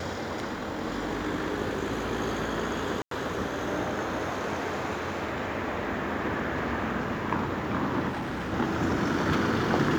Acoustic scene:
street